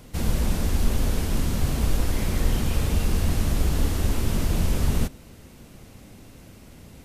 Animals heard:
Swainson's Thrush